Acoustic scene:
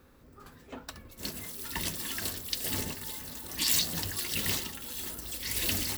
kitchen